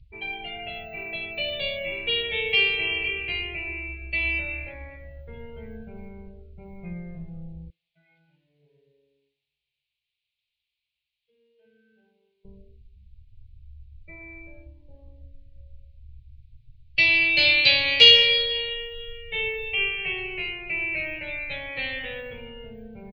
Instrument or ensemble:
solo piano